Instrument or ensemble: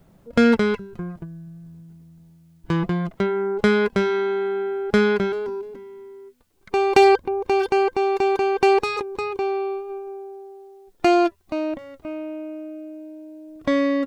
acoustic guitar